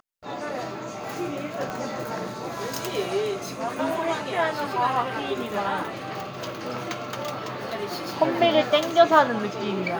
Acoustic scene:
crowded indoor